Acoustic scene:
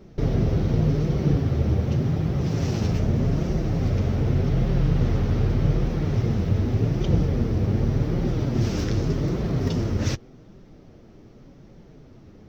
residential area